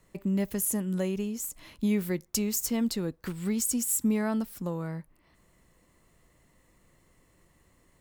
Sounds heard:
female speech and woman speaking, speech, human voice